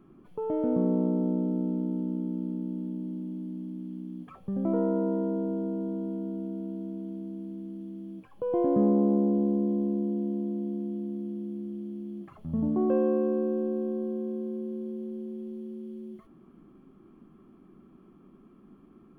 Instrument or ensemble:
electric guitar